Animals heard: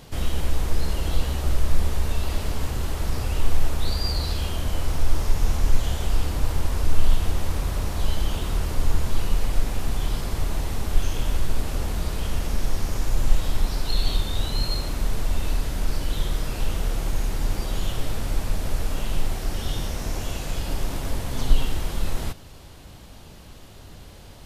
Eastern Wood pewee, Northern Parula, Red-eyed Vireo